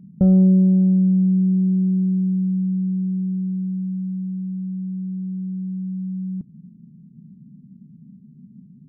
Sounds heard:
bass guitar, guitar, plucked string instrument, musical instrument, music